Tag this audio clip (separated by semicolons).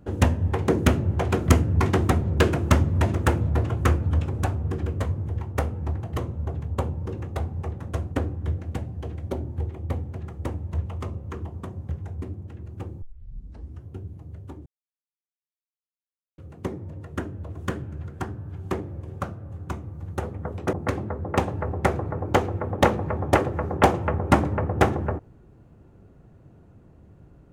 piano; fx; sound; acoustic; sound-effect; effect; soundboard; industrial; horror